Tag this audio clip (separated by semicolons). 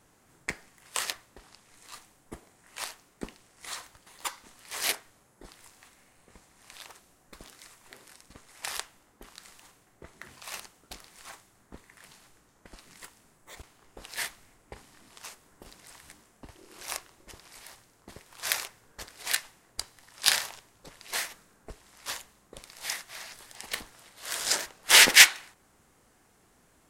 ambient; basement; cellar; dusty; floor; footsteps; soundscape; steps; walking